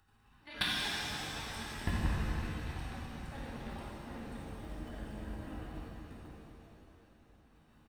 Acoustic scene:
park